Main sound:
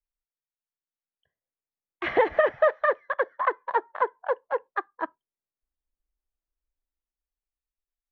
laughter